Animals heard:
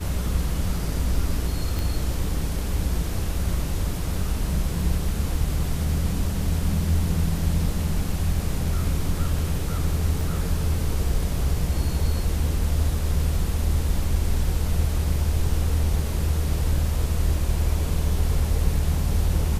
American Crow, Black-throated Green Warbler